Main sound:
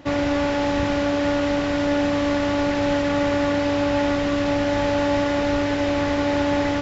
fan